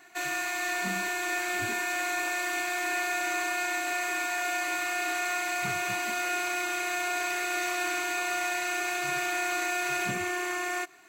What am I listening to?
Dumpster Pressing 3
(CAUTION: Adjust volume before playing this sound!)
A short segment of the "Dumpster_Press_2" sound rendered as a separate clip for editing purposes.